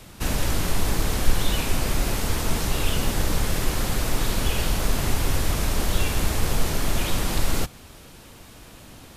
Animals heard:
Red-eyed Vireo